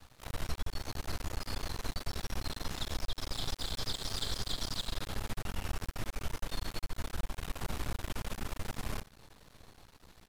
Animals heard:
Black-throated Green Warbler, Ovenbird, Winter Wren